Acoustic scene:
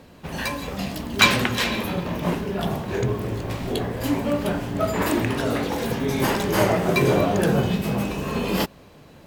crowded indoor